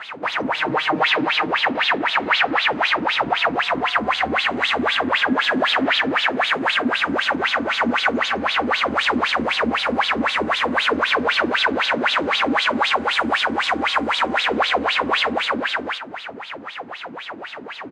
Ottawa winter soundscape
Field-recording for Kadenze course Introduction to Sound and Acoustic Sketching. Trimmed, normalized and faded in and out. Also slightly low-shelf filtered to remove excessive wind noise. Recording made in city park in Ottawa, Feb. 17, 2017. Sounds include bird calls and snow-removal equipment.
ambience, field-recording, kadenze, soundscape, urban, winter